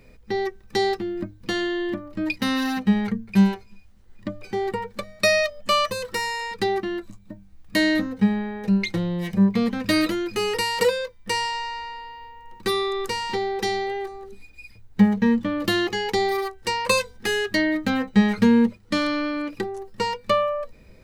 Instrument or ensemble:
acoustic guitar